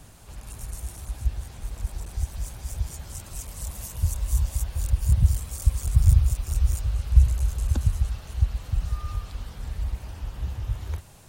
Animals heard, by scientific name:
Pseudochorthippus parallelus